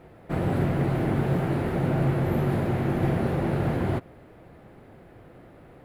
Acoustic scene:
elevator